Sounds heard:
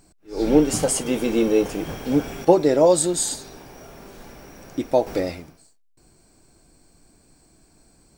male speech and man speaking, speech, human voice